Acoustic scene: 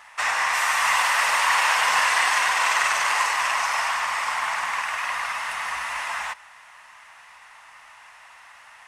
street